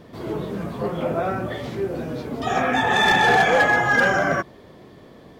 Ambiance Marché-Final
quiet market place, laughs, applause, young voices, arabic words
place, market